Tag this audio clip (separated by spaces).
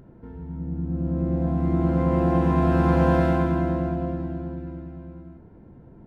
f-sharp swell chords sweet strong synthetic